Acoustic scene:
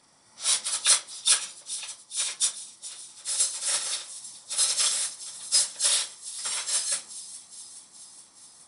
kitchen